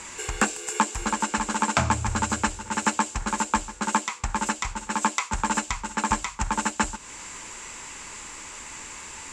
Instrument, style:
drum kit, latin